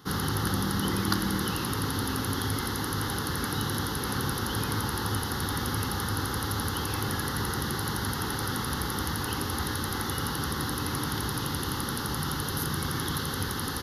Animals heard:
American Robin